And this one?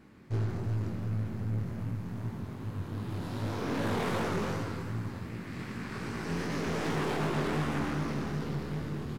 Traffic mel 1
italy, traffic, field-recording, cars, main-street